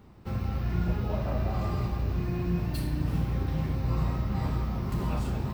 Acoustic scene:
cafe